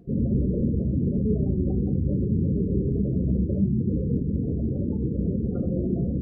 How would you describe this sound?
Sounds of walk beach of Gandía in an afternoon of a day of November with calm weather. You can hear people walking, doing sport, talking... with a ambient sound of sea.